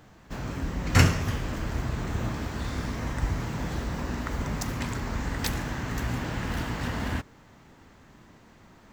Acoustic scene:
residential area